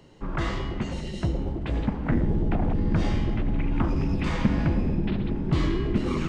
abstract dark ambience beat
Old sound I uploaded years ago and never described until now.
Software made, using Addictive Drums with a lot of reverb effects, subatomic VST, Gort's Minipiano Soundfont.
plugins used: CamelPhat3, CamelSpace, black_box, Bouncing ball delay, Ambience, and a bunch of stock FL Studio reverbs, EQ's and delays.
thrill, ugly, ambient, terror, corridor, mysterious, sinister, dark, creepy, weird, spooky, haunted, suspense